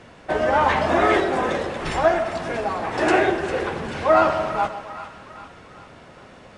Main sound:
shout